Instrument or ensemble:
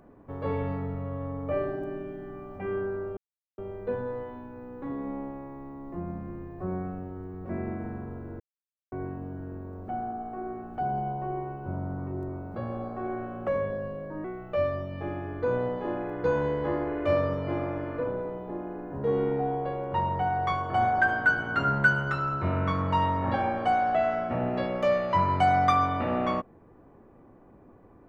solo piano